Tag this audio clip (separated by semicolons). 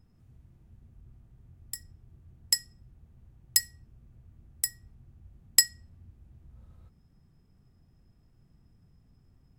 tap; Glass